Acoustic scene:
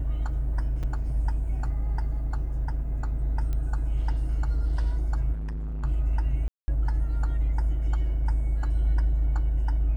car